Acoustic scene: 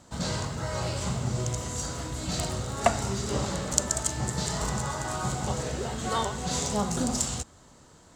restaurant